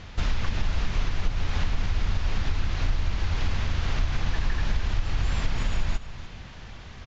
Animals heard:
Golden-crowned Kinglet